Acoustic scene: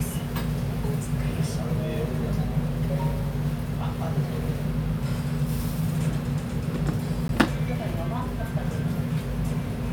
restaurant